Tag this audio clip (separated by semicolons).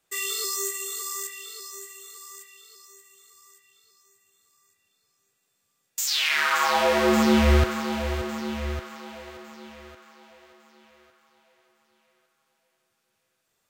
Synth; Psy; Korg; Kaossilator; Noise; Acid; Pro